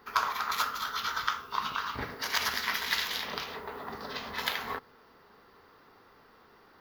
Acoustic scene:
restroom